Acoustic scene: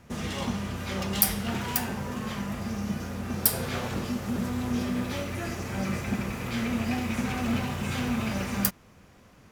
cafe